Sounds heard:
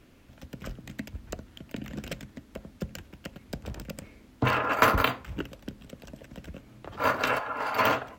keyboard typing, keychain